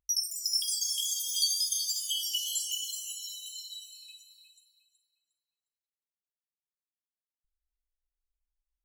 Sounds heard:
chime, bell